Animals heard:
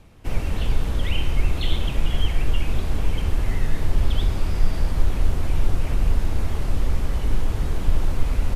American Robin